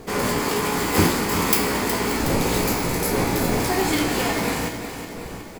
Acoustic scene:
cafe